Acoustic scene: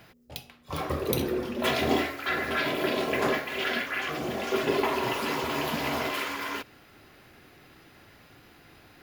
restroom